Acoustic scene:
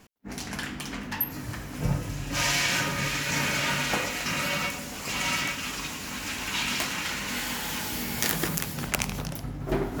restroom